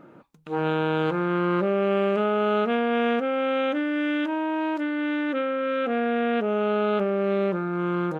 Sax Alto - D# Major
Part of the Good-sounds dataset of monophonic instrumental sounds.
instrument::sax_alto
note::D#
good-sounds-id::6823
mode::major